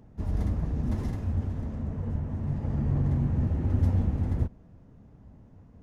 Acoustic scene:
bus